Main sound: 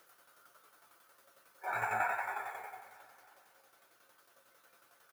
sigh